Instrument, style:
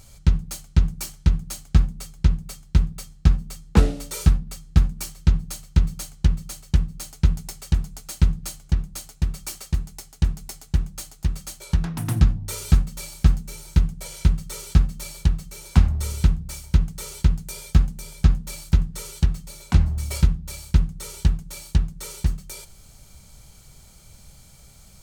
drum kit, dance